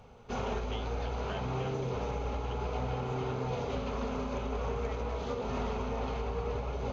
Field recordings extracted from videos I took while travelling on a vaporetto (small public transport canal boat) along the Grand Canal. You can hear the water, the engine revving as the boat criss-crosses the canal from one stop to the next and the(mostly English)chatter of other passengers on the boat. On "Venice2" horns are blown by other vessels and someone says at the end "I'm getting off the boat". I have joined 2 tracks on this one and there is a small gap, but with the right equipment that can be edited out. All in all very evocative of the busy atmosphere in Venice, even in March (2012).
Grand-Canal, Venice-Italy, ambience, boat-engine, busy-river, chatter, engine-noise, river-traffic, tourists, vaporetto